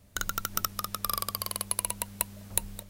The wonderful sound made by running a finger along a comb